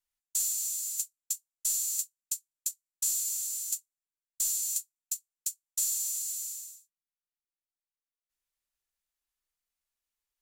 hihat open
hihat-open, loop